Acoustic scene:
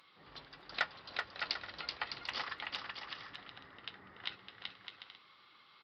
car